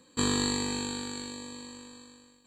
ruler on table+coffee machine(edited)
A rule on a table with a sound of a coffee machine overlayed, edited , recorded with a zoom H6
strange, Edited, machine, table, Ruler, OWI, electric